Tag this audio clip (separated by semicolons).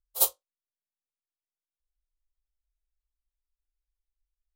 fx; beat; vicces; sfx; game; sound